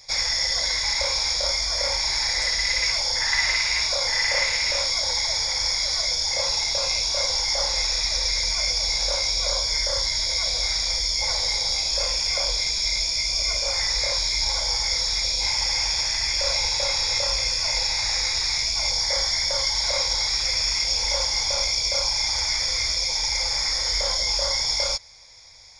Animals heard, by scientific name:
Boana albopunctata, Boana lundii, Physalaemus cuvieri